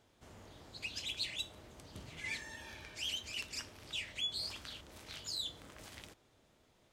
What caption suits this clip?
Song of a Superb Starling, with sparrows and a peacock in the background. Recorded with a Zoom H2.
aviary, bird, birds, exotic, jungle, peacock, rainforest, songbird, sparrows, starling, tropical, zoo